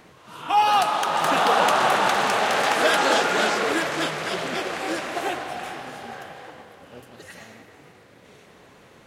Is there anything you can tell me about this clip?
181106 crowd cheer applaud laugh hall
Crowd Cheer Applaud with laugh in a very big hall